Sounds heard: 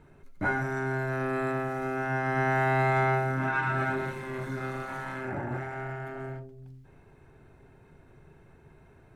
bowed string instrument, musical instrument, music